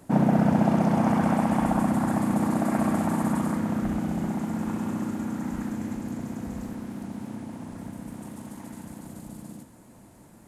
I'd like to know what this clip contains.
PZL 104 WILGA FLIGHT
Recorded by ZOOM H4 in summer 2011 (Radawiec)
aeroplane, field-recording